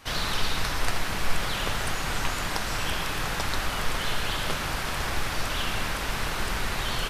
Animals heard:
Blackburnian Warbler, Ovenbird, Red-eyed Vireo